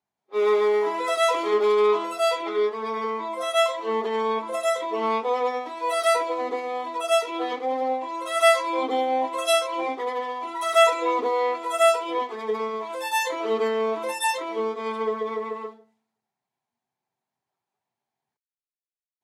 This is an acoustic violin loop recorded with GarageBand.